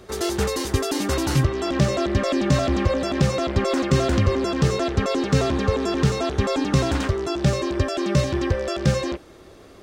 first track made with renoise sequencing hardware. drums are from yamaha rx11v. fun lil jam
303, acid, bells, braindance, dance, electro, electronic, fun, happy, hardware, jam, jump, loop, magical, mc505, oldschool, rave, renoise, rephlex, rx11, spiderlips, synth, techno, upbeat, wisp, x0xb0x